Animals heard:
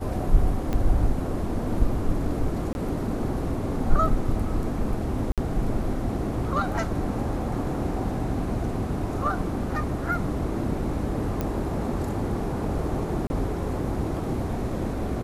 Canada Goose